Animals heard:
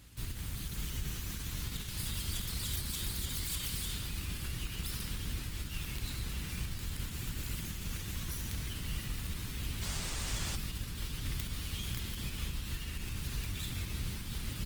Black-and-white Warbler, Ovenbird, Rose-breasted Grosbeak